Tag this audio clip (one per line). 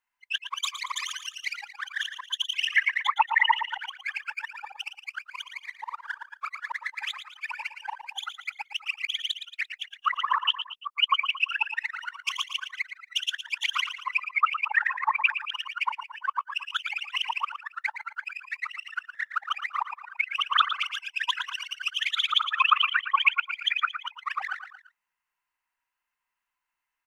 soundscape
reaktor
experimental
ambient
space
drone